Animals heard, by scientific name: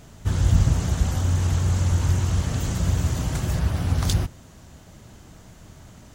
Neotibicen lyricen